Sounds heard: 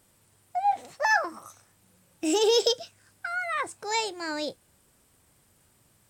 child speech and kid speaking, speech, human voice